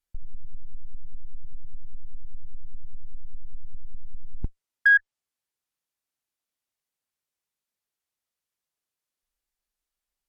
Simulated logitech h600 wireless headset pairing sequence. I got these at a best buy nearest me. It's a decent headset.
beep, bleep, buzz, click, computer, digital, electronic, headphones, headset, ping, wireless